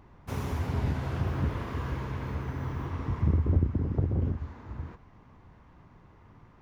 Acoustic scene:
street